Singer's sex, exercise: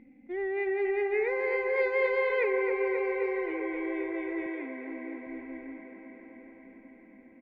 male, arpeggios